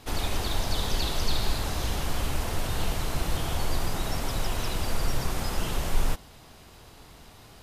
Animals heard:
Ovenbird, Red-eyed Vireo, Winter Wren